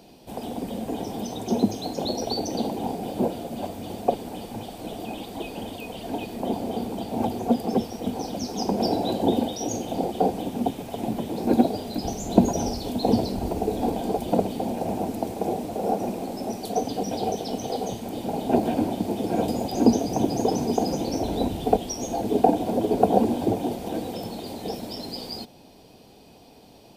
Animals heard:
Brown Woodland-Warbler, Common Bulbul